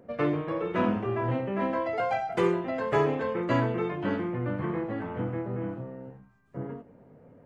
Practice Files from one day of Piano Practice (140502)
Logging, Piano, Practice